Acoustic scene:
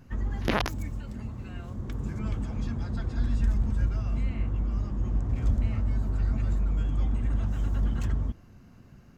car